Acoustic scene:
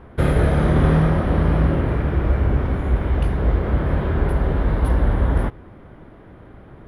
street